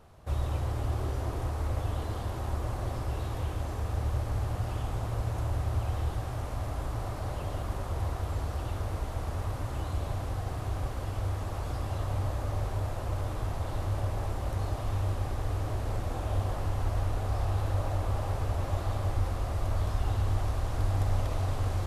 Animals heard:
Red-eyed Vireo